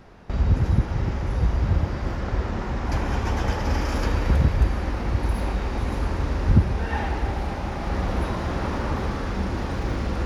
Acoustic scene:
street